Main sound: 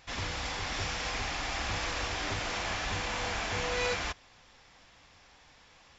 slide rail